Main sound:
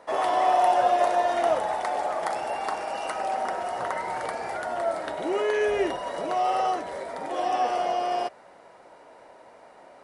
clapping